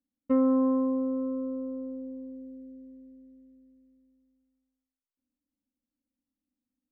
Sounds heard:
bass guitar, guitar, plucked string instrument, musical instrument, music